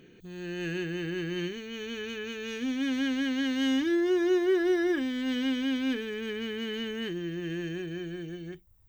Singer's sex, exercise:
male, arpeggios